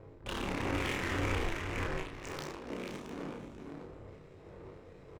Juicy Fart2
Everybody has to try their hand at making fart noises. Recorded using a Blue Yeti Microphone through Audacity. No-post processing. As can probably be guessed, I made it using my mouth. This is a little more boisterous than the others.
fart, flatulence, liquidy, squish, squishy, thick, wet